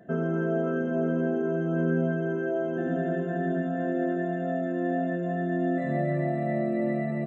Calm Synthesizer, B
Another little play around with synthesizers. This one is a cliche progression that could be used as background ambience for a sorrowful scene. I will never have a use for it, so perhaps someone else will.
It loops once and I have left in the ending reverb so you can loop it yourself without any major reverb clipping. It is at roughly 80BPM and the progression is as follows (in case you wish to add more on top of it):
A minor (ACE)
C major 7 (CEGB)
F major 7 (FACE)
F major add 6 (FACD)
A minor (ACE)
E minor add 6 (EGBC)
F major 7 (FACE)
D minor 9 add 13 (DFACEB)
An example of how you might credit is by putting this in the description/credits:
Originally created on 2nd October 2016 using the "Massive" synthesizer and Cubase.